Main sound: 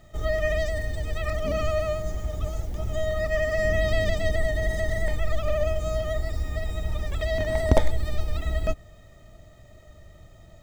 mosquito